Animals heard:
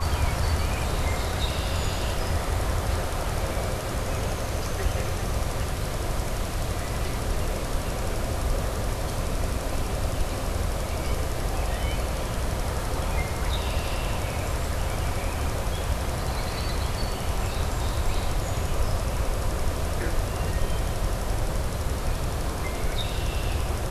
American Robin, Red-winged Blackbird, Song Sparrow